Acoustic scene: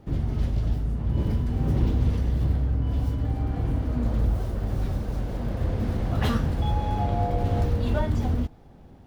bus